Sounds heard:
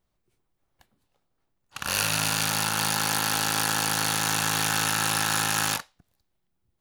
tools